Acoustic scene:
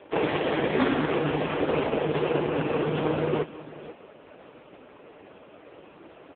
subway station